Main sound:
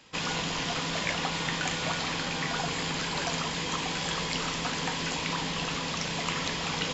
pump